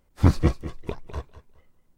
Demon Laugh 1
A more subdued demon laugh. More of a demon chuckle, really.
creature, laugh, demon, devil, sinister, horror, scary, creepy, demonic, evil, spooky, monster